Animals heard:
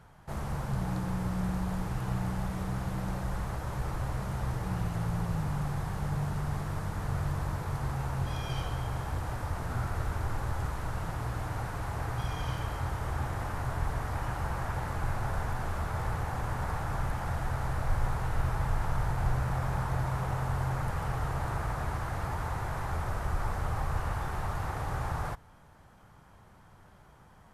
Blue Jay